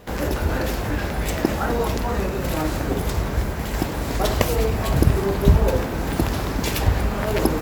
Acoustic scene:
subway station